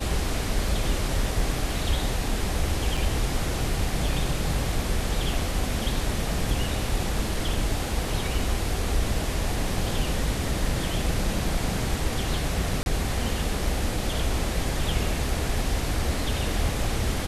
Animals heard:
Red-eyed Vireo